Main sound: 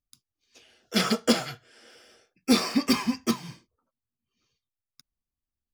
cough